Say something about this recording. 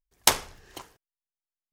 Meat Slap 1
Meat Slap Guts Fall
fall, guts, meat, slap